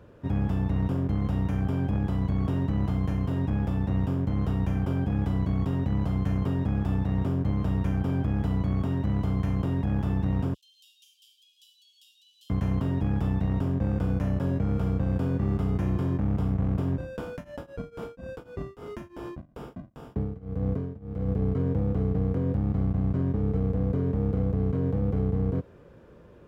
Eternal Madness
game, arcade, ambience, melody, retro, music, 8bit, background, video-game, soundtrack, loop